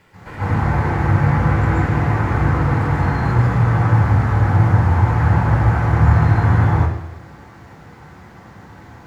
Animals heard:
Black-capped Chickadee